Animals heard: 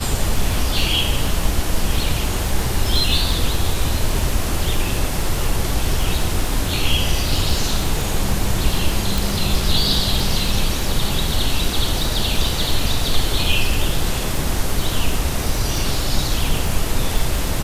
Chestnut-sided Warbler, Eastern Wood pewee, Ovenbird, Red-eyed Vireo